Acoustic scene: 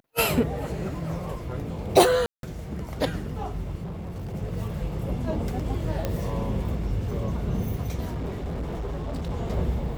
subway